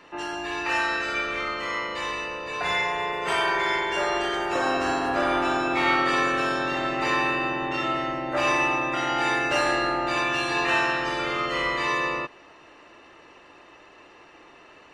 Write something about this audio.
Carillon Gorinchem The Netherlands